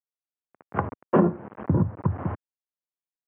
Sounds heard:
cutlery dishes